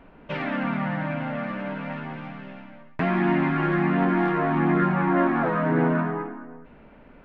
nice wave
i was fiddling around with an analog synth that went into a peavey km50 keyboard amp and i made this sound
it has loads of pitch editing giving it the house-ey feel to it and i think it was an fmaj5/9 chord with extra 6ths and 4ths
and this one is just a bit longer than the other one
techno, house